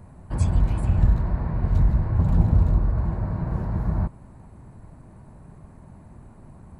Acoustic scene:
car